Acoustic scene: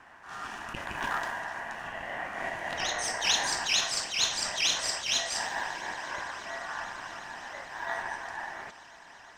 park